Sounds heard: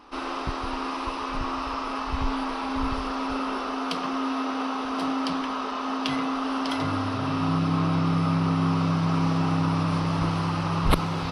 microwave, vacuum cleaner